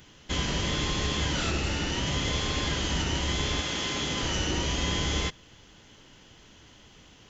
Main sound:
pump